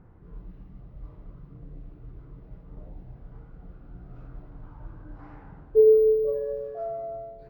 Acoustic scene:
elevator